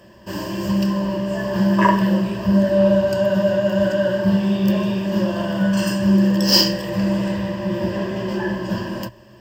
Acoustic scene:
restaurant